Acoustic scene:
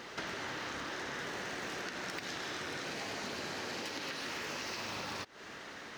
residential area